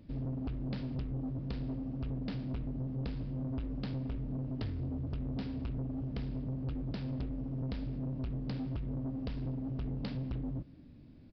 creepy drum
Used Ableton to make a halloween track here is a drum sample
beat, creeby, drum, halloween, scary, wierd